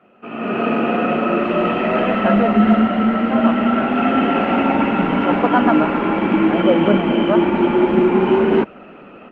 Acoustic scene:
subway station